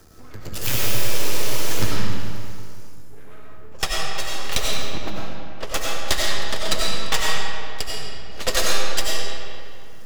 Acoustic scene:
kitchen